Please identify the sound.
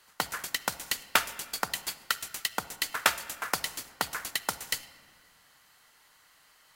HH filter3
FX, filter